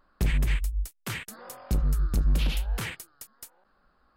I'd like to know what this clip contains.
hard kick tight ass hat and punch loop
Don't forget to check full version!